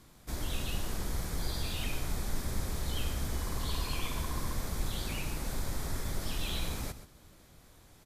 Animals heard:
Downy Woodpecker, Red-eyed Vireo